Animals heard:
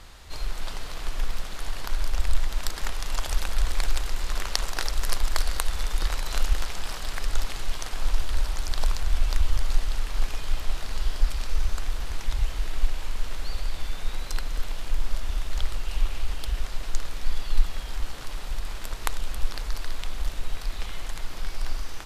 Eastern Wood pewee